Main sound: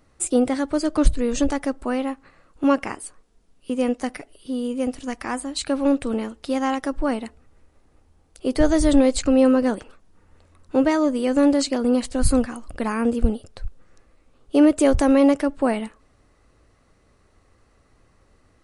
rooster crow